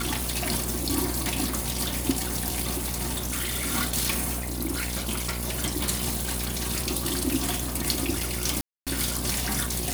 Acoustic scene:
kitchen